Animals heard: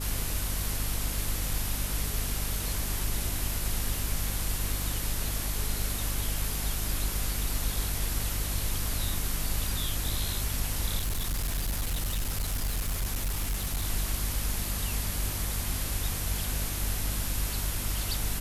Eurasian Skylark, House Finch